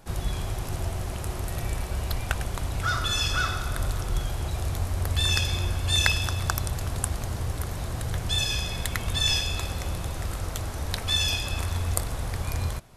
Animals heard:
Blue Jay